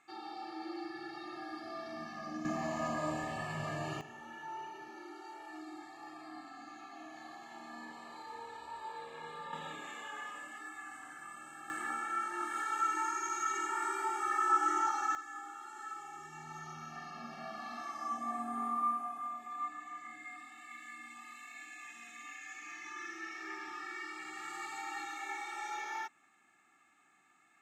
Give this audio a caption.
06 chant bunker (04+05 combo)
strange sound design, . Fifth step of processing of the bunker singing sample in Ableton. recorded simultaneously the two previous samples (for more power and variations).